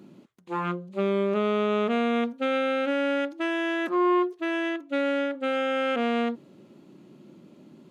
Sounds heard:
wind instrument and woodwind instrument, musical instrument, music